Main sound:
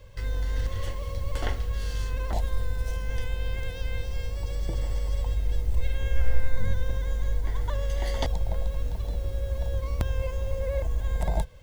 mosquito